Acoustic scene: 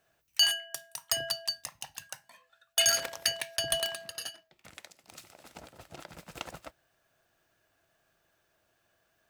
kitchen